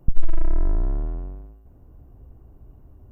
Vermona DRUM 2
From the Drum 1 Channel of the Vermona DRM 1 Analog Drum Synthesizer